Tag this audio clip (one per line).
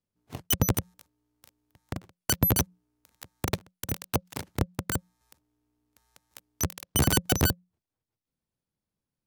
beep
computer
glitch
bleep
pop
interference
electronic
digital
click
noise
blip